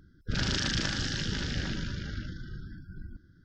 This was made using white noise recorded from my tv set on a process in FL-Studio using multiple vst fx plug-in to give the rattle snake sound
fake-nature-sound, heavy-processe-sound, sound-fx